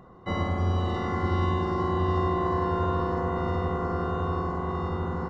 Slow Child of MetaBell
Several sounds generated in Camel Audio's software synthesizer Alchemy, mixed and recorded to disc in Logic and processed in BIAS Peak.
bell, electronic, metallic, processed, resonant, soundscape, synthesized, time-expansion